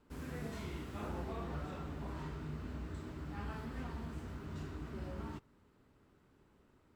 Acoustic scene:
restaurant